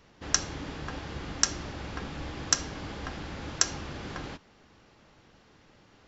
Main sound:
valve